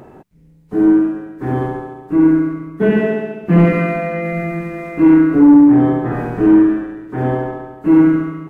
Music Classic Horror Tune vers.3
A music effect I made on my piano. The 101 Sound FX Collection.
piano, tune